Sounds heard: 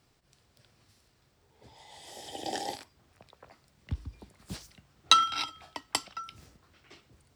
cutlery dishes